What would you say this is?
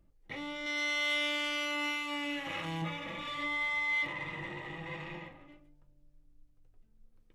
Part of the Good-sounds dataset of monophonic instrumental sounds.
instrument::cello
note::D
octave::4
midi note::50
good-sounds-id::4529
Intentionally played as an example of bad-richness